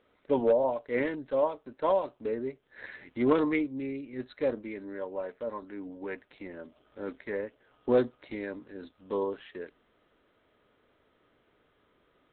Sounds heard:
male speech and man speaking, speech, human voice